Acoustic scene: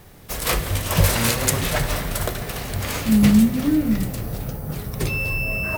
elevator